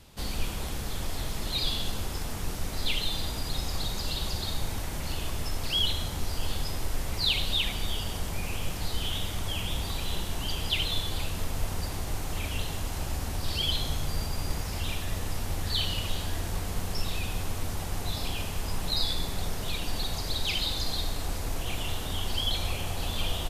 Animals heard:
Black-throated Green Warbler, Blue-headed Vireo, Ovenbird, Scarlet Tanager